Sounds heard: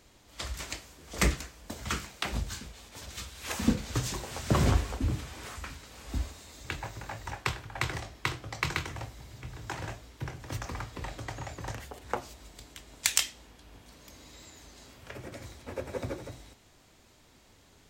footsteps, keyboard typing